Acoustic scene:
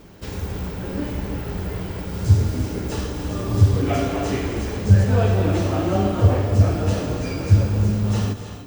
cafe